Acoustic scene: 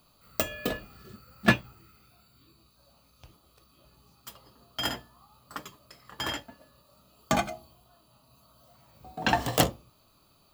kitchen